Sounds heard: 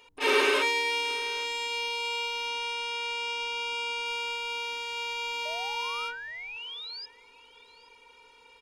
bowed string instrument, musical instrument, music